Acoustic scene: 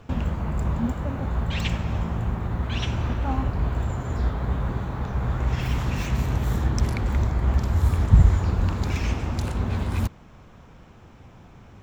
park